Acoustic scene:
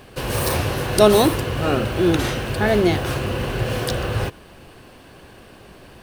restaurant